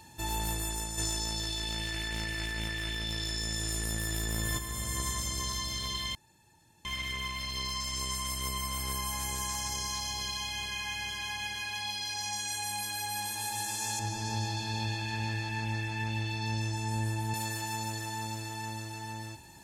Senatehorrial Halloween 4
Inspired by recent US Senate hearings, here are some scary music fragments just in time for Halloween.
spooky, ghastly, sinister, haunted, cinematic